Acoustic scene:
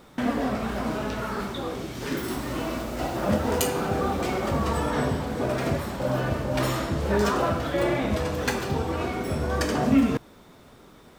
restaurant